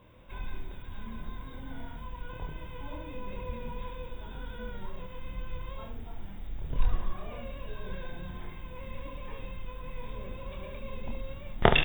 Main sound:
mosquito